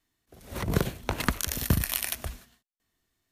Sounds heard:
tearing